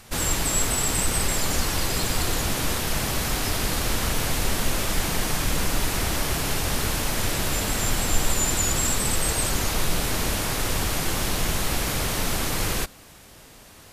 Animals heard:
Golden-crowned Kinglet, Yellow-rumped Warbler